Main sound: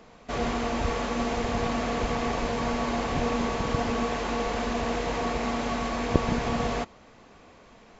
fan